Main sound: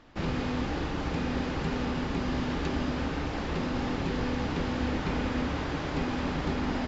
slide rail